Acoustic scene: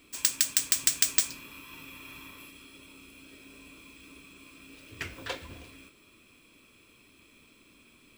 kitchen